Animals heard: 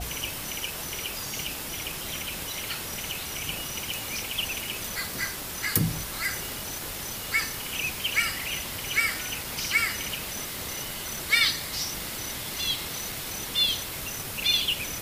Red-fronted Barbet, White-bellied Go-away-bird